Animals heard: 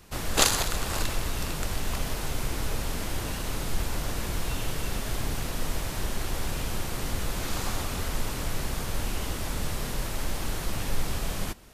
Blue Jay